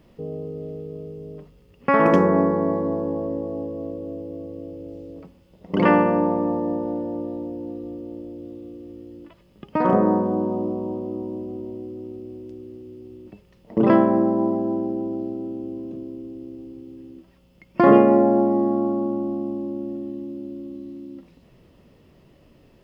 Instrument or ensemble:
electric guitar